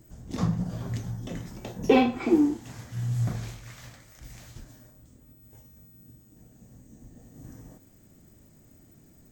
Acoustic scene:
elevator